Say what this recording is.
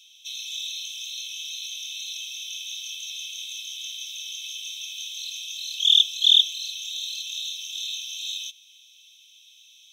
Crickets Close and Distant Night
Field recording of crickets calling at night with close and distant perspectives
ambience, crickets, field-recording, forest, high-frequency, insects, jungle, nature, night, stereo